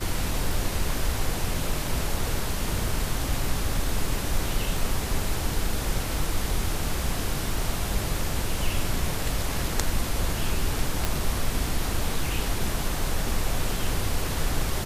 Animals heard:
Red-eyed Vireo